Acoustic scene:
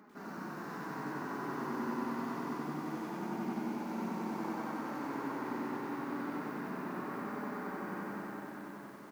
street